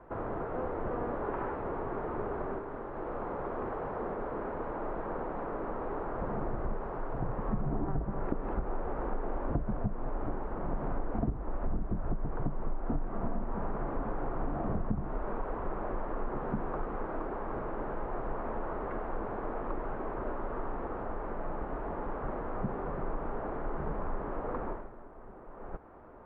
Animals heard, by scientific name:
Psophus stridulus